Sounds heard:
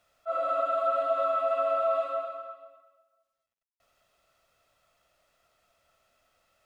singing, musical instrument, human voice, music